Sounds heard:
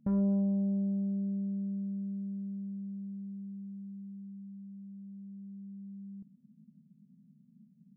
bass guitar, guitar, plucked string instrument, musical instrument, music